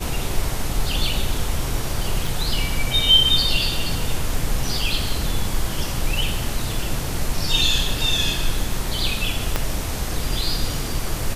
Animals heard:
Blue Jay, Eastern Wood pewee, Hermit Thrush, Red-eyed Vireo